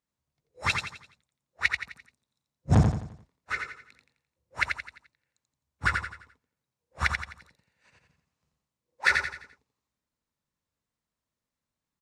Making swishing swipe type sounds into the mic with my mouth.
mouth, swipes, swish